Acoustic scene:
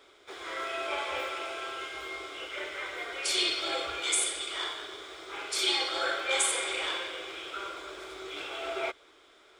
subway